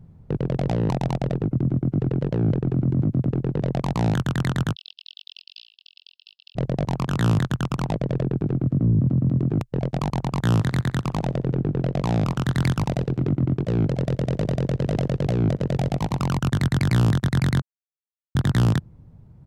Acid sound for sampling, recorded with Roland TB-03
Acid, Psychedelic, Experimental, Mental, TB-03